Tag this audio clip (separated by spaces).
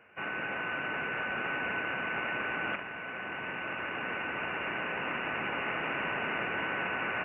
psk old static ham radio 31 amateur